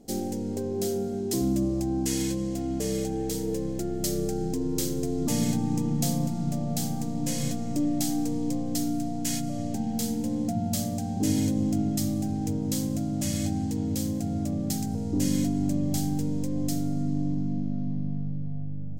Space ambient music fragment
minimal cosmic electronic music short sample
ambient, cosmic